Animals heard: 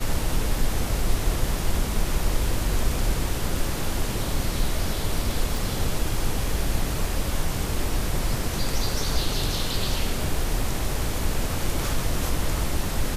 Northern Waterthrush, Ovenbird